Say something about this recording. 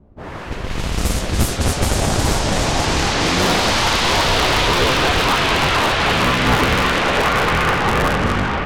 long rise
techno, noise